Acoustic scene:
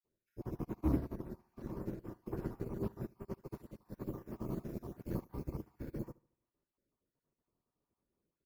subway